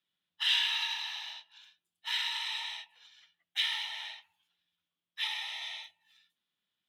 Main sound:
sigh